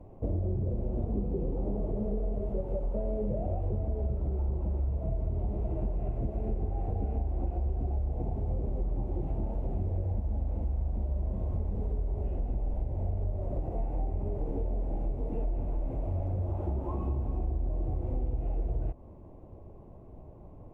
distant music festival
a very distant recording, about 350 meter from the source, of a music festival in Amsterdam. The festival, Appelsap, was held on August 10th 2013 in the Oosterpark (municipal park) with 10,000 visitors in attendance. recording made from the roof of a 4 floor building.
EM172-> Battery Box-> TC SK48.